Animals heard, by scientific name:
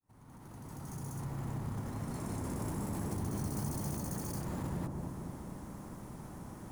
Chorthippus biguttulus